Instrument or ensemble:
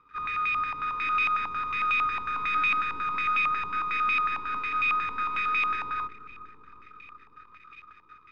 violin